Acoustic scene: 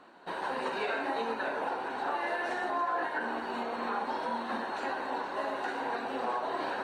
cafe